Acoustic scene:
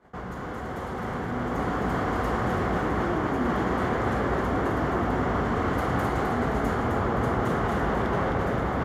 subway station